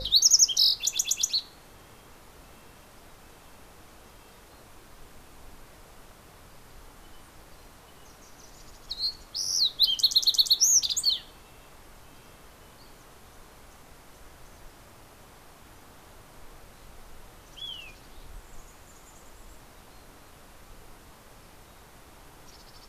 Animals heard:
Fox Sparrow, Mountain Chickadee, Red-breasted Nuthatch